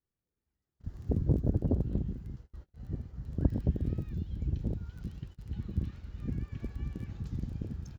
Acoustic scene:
residential area